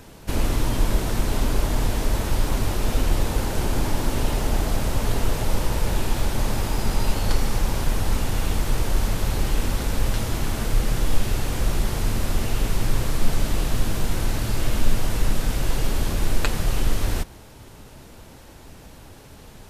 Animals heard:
Black-throated Green Warbler